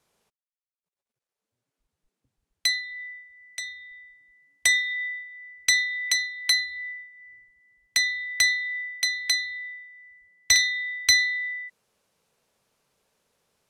6-Clinking champagne glass
Clinking champagne glass
champagne, panska